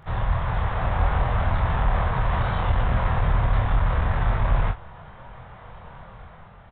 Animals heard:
American Goldfinch